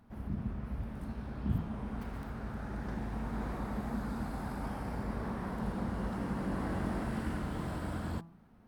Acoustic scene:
residential area